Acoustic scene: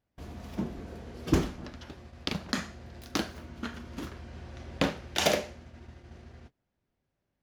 kitchen